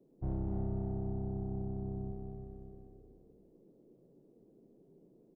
Acid Bass: 110 BPM C2 note, not your typical saw/square basslines. High sweeping filters in parallel Sampled in Ableton using massive, compression using PSP Compressor2 and PSP Warmer. Random presets, and very little other effects used, mostly so this sample can be re-sampled. 110 BPM so it can be pitched up which is usually better then having to pitch samples down.
synth, dub-step, bpm, acid, hardcore, noise, porn-core, glitch-hop, synthesizer, electro, effect, rave, bounce, processed, techno, sound, 808, trance, house, dance, 110, electronic, sub